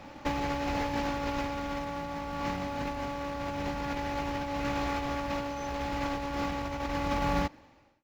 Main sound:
fan